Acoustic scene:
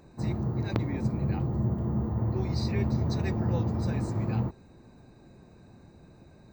car